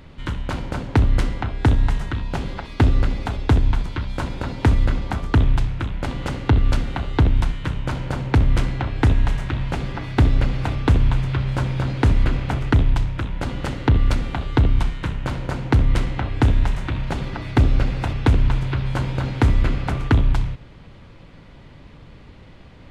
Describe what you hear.
LEAD UP TO A FIGHT MUSIC LOOP
movie, background